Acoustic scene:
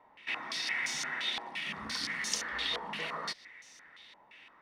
restroom